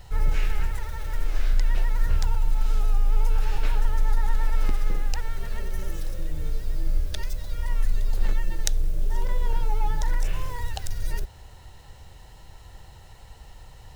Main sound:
mosquito